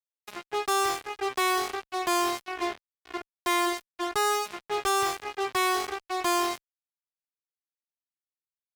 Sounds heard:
ringtone, telephone, alarm